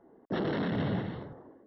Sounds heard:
boom, explosion